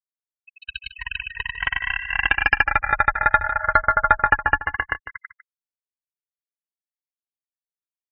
Electro stone 4
abstract, Alien, design, digital, effect, electric, Electronic, freaky, future, Futuristic, Futuristic-Machines, fx, lo-fi, loop, Mechanical, Noise, peb, sci-fi, sfx, sound, sound-design, sounddesign, soundeffect, Space, Spacecraft, Stone, strange, UFO, weird